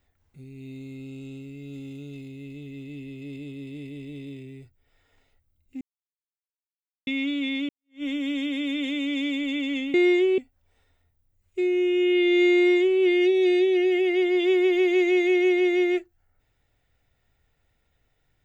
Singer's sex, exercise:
male, long tones